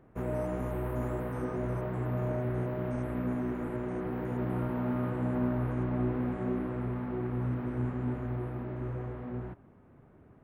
Drone Ambient Glitch
Drone, ambient